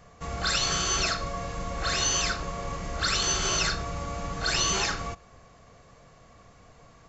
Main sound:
slide rail